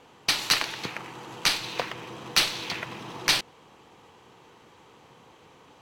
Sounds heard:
gunshot and gunfire, explosion